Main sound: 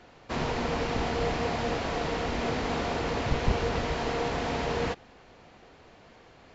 fan